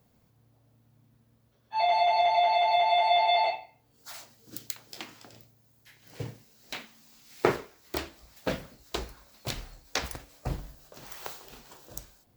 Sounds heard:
bell ringing, footsteps